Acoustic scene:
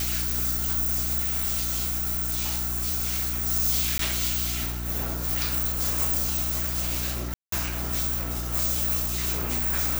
restroom